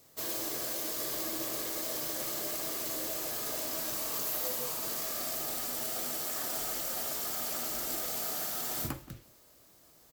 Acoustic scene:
kitchen